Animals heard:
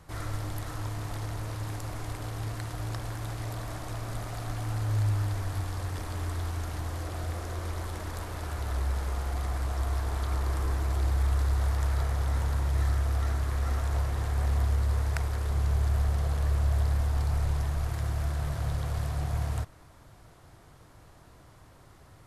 American Crow